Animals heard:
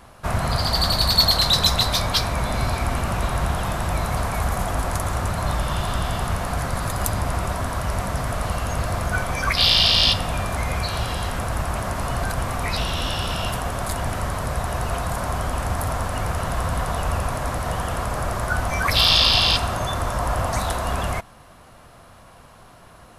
American Robin, Red-winged Blackbird